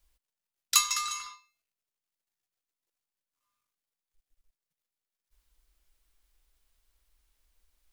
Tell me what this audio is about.
Metal stick drops on steel wheel muffled
Metal stick drops on a steel wheel muffled by hand. A little bit shorter sounds.
drop, impact, muffled, wheel